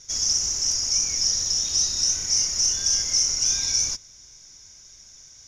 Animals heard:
Buff-throated Woodcreeper, Fasciated Antshrike, Piratic Flycatcher, Spot-winged Antshrike, Yellow-margined Flycatcher